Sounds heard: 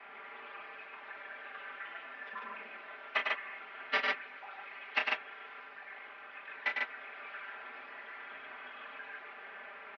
cutlery dishes, running water